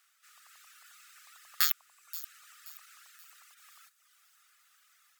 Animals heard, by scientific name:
Poecilimon zimmeri